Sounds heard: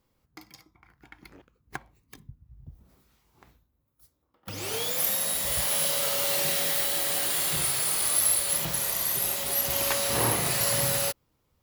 footsteps, vacuum cleaner